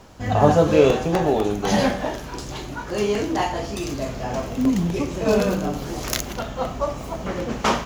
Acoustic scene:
crowded indoor